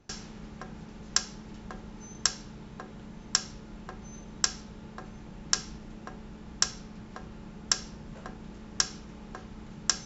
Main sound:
valve